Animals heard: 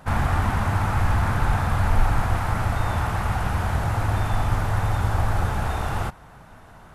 Blue Jay